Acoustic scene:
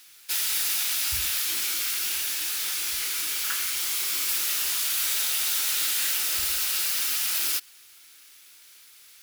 restroom